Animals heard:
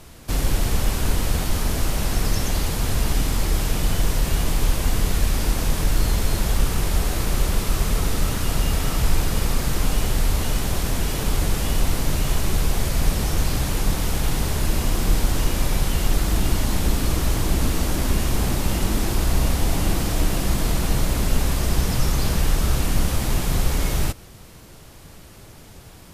Black-throated Green Warbler, Magnolia Warbler, Red-breasted Nuthatch